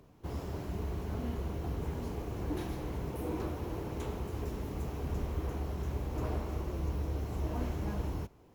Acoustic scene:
subway station